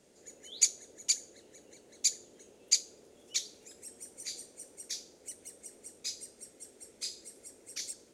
1138woodpecker juvenile adult2
Great spotted woodpecker (Dendrocopos major) juveniles sitting in their nest hole in a tree, calling for their parents to be feeded. Adult woodpecker flying around, giving warning calls, because I'm very close to the nest entrance. Vivanco EM35 on parabolic dish with preamp into Marantz PMD 671.
breeding, nest, chicks, juvenile, call, woodpecker, birds